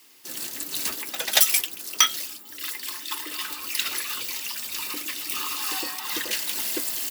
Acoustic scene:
kitchen